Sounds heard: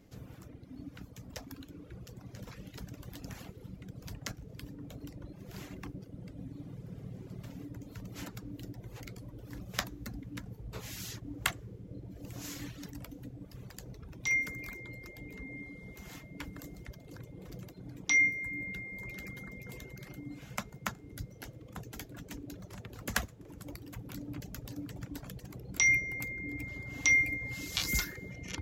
keyboard typing, phone ringing